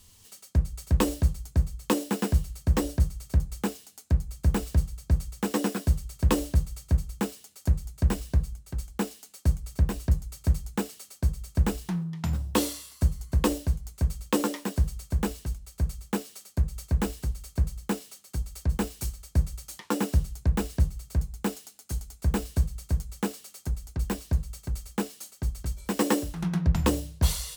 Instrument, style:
drum kit, rock